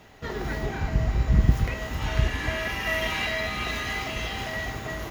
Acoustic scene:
residential area